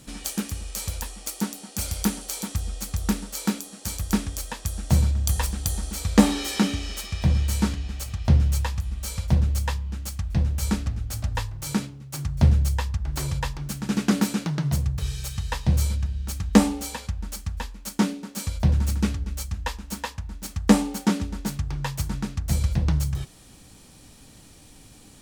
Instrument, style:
drum kit, jazz